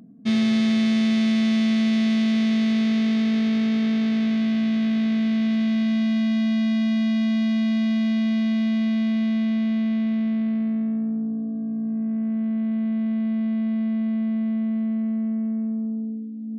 Dist Chr Amj 2strs 12th up
Fretted 12th fret on the A (5th) string and the 11th fret on the D (4th) string. Up strum.
guitar-chords, guitar, chords, distorted-guitar, distortion, distorted, lead-guitar, lead